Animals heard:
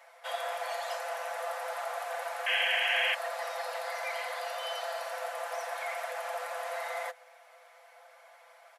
Common Yellowthroat, Wood Thrush